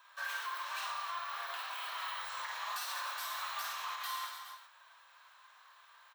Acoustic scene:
cafe